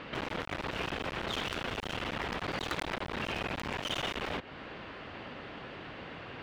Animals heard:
Blue-headed Vireo